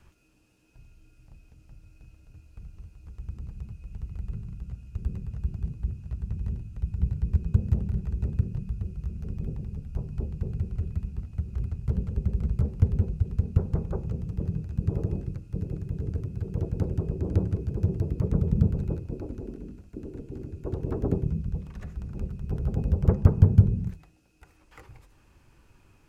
Tray Lid Rumbling
plastic, replicate, rumbling, Tapping, tray